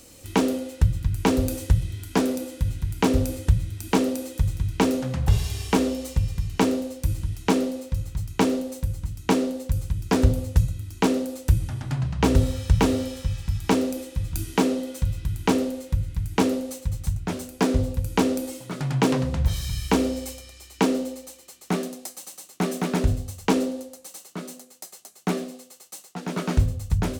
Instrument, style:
drum kit, rock